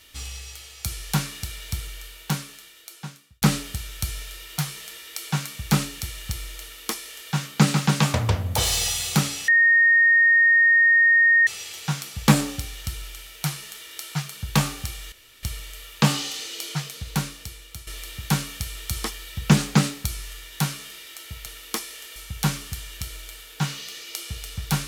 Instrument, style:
drum kit, rock